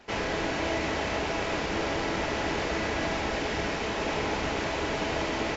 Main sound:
fan